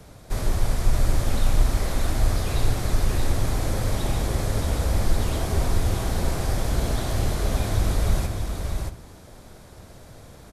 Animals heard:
Red-eyed Vireo